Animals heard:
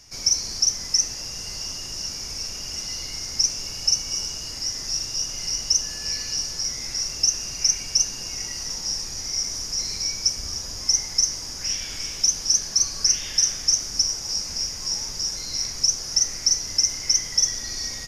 Black-faced Antthrush, Gray Antbird, Hauxwell's Thrush, Purple-throated Fruitcrow, Screaming Piha, unidentified bird